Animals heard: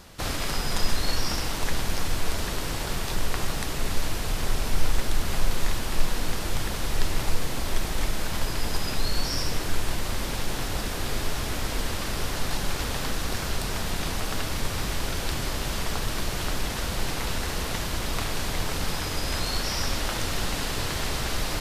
Black-throated Green Warbler